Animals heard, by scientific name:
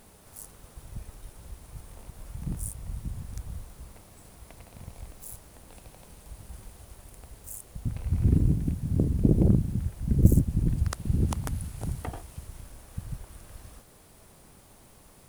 Chorthippus brunneus